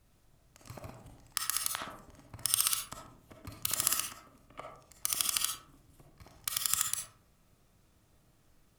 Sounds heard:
clock, mechanisms